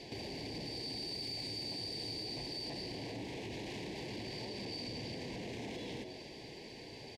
atmos trainjourney
recording of a train journey somewere between Katowice and Wroclaw, Poland. It's a binaural recording done in the middle of a train, standing next to a window.
fx, train, atmos, window